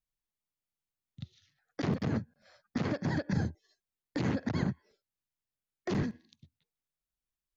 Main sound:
cough